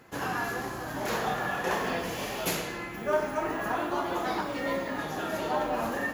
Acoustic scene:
cafe